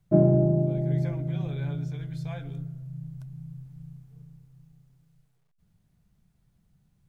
One of a pack of sounds, recorded in an abandoned industrial complex.
Recorded with a Zoom H2.
city, clean, field-recording, high-quality, industrial, metal, metallic, percussion, percussive, urban